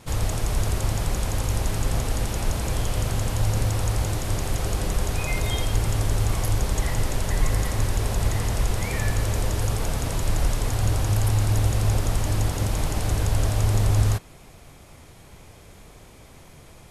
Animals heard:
Wood Thrush